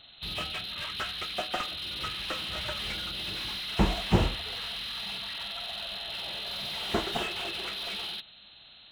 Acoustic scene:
kitchen